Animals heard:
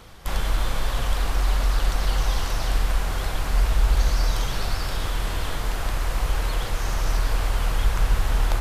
Black-capped Chickadee, Common Yellowthroat, Ovenbird